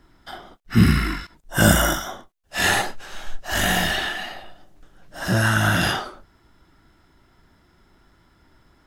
Raspy Gasps and Sighs
Gasps and sighs with a low raspy voice. Variations available.
Gasp, Gasping, Gasps, OWI, Raspy, Sighs, Voice